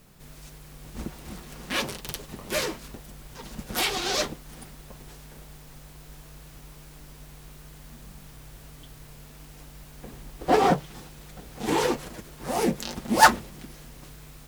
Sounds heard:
zipper (clothing), domestic sounds and home sounds